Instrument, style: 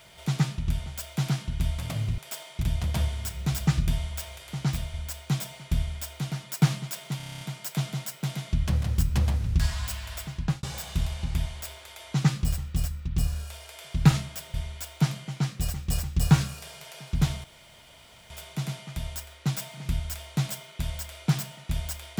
drum kit, jazz